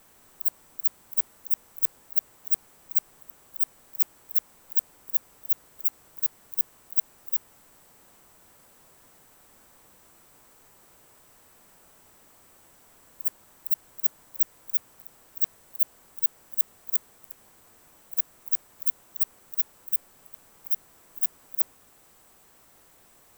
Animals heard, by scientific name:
Antaxius spinibrachius